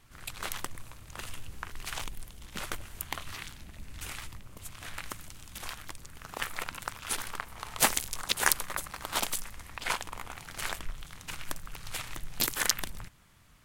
Sandal Gravel Walk
Walking on gravely trail with flip flop thong sandals. Distant waves on the black sand beach. Recorded on Maui (Hawaii).